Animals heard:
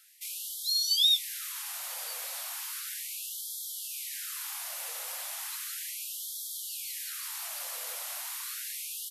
Hawaii Amakihi